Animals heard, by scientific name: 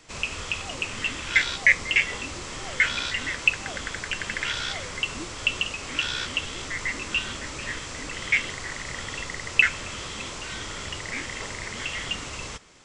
Boana bischoffi, Leptodactylus latrans, Physalaemus cuvieri, Scinax perereca, Sphaenorhynchus surdus